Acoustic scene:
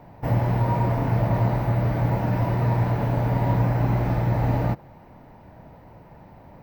elevator